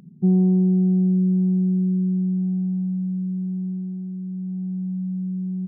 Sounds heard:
bass guitar, guitar, plucked string instrument, musical instrument, music